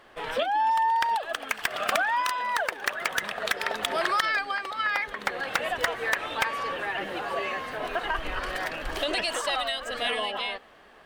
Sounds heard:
cheering, human group actions